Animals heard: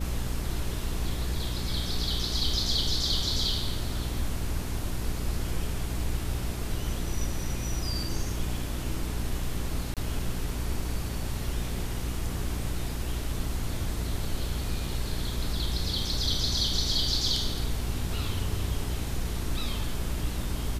Black-throated Green Warbler, Ovenbird, Yellow-bellied Sapsucker